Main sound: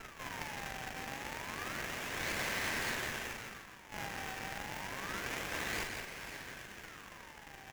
power drill